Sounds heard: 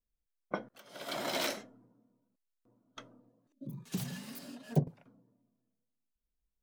drawer open or close, domestic sounds and home sounds